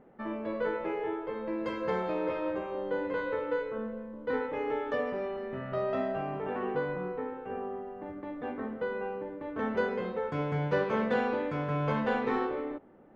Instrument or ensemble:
solo piano